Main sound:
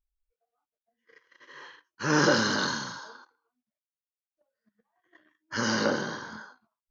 sigh